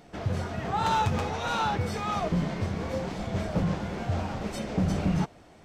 people shout in the streets of Buenos Aires